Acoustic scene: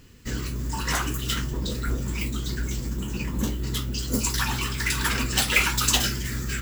kitchen